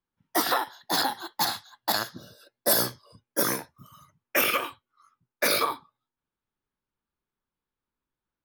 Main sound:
cough